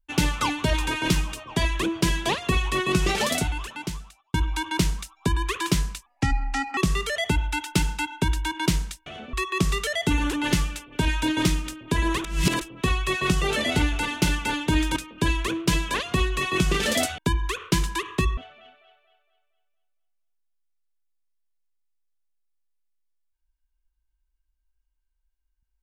A minimal moombahton trance loop sample